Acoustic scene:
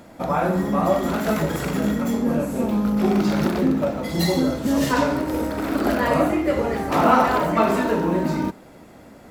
cafe